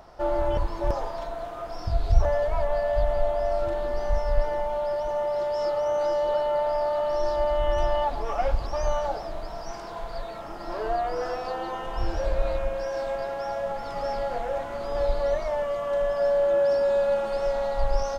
Recording from the rooftops in Marrakech, Morocco, of all the local mosques giving the evening call to prayer.
mosques, muezzin, islam, prayer, morocco